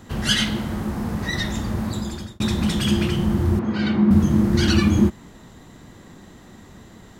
Suburbs captured with Zoom h1. You can hear some birds all the way. Theres a dog in one part and theres a plane but you can cut it with a high pass filter.